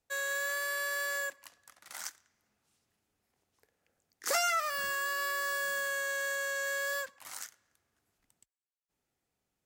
typical roll-out whistle